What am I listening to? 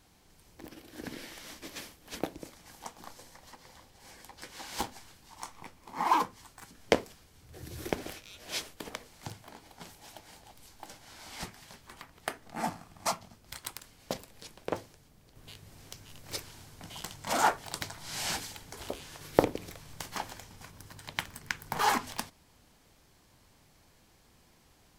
lino 17d boots onoff
Putting boots on/off on linoleum. Recorded with a ZOOM H2 in a basement of a house, normalized with Audacity.